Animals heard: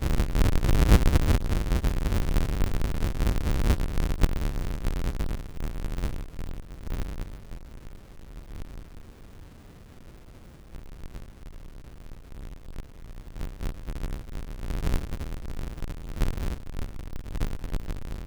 American Crow, Canada Goose, Red-winged Blackbird